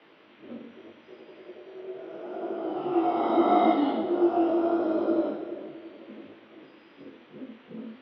A howler monkey in the forest in Casitas Tenorio, Costa Rica, by the morning.